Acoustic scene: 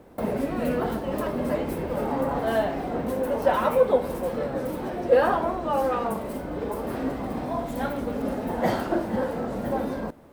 crowded indoor